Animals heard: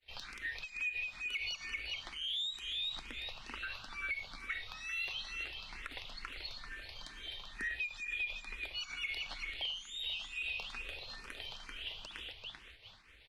Iiwi